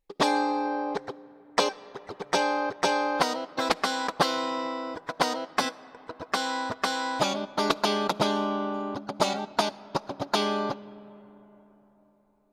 Song1 GUITAR Fa 4:4 120bpms
Chord, Guitar, rythm